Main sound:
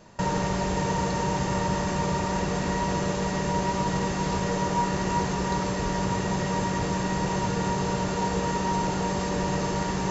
pump